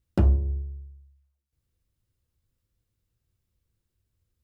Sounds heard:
bowed string instrument, musical instrument, music